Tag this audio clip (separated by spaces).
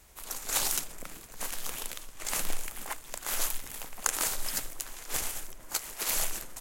Soundfx Finnish-Broadcasting-Company Varvikko Yleisradio Forest Patikoida Trekking Tehosteet Yle Underbrush Hike Askeleet Walk Retkeily Patikointi Trek Rustle